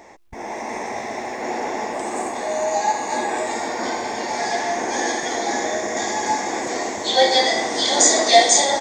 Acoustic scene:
subway